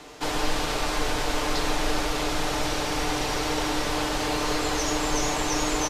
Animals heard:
Black-and-white Warbler, Dark-eyed Junco